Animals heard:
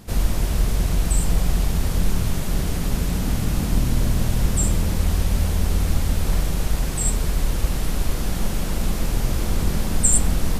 White-throated Sparrow